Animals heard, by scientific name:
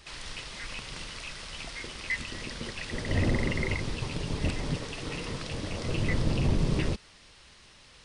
Boana bischoffi, Sphaenorhynchus surdus